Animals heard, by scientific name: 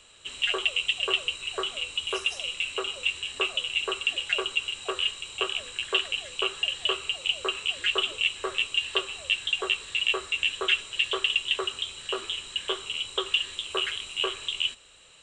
Boana faber, Physalaemus cuvieri, Sphaenorhynchus surdus